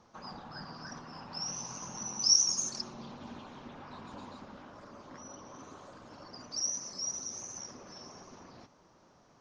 im open window Record morning in the russia
bird, wild, morning, nature, field-recording, city, birds, forest, russia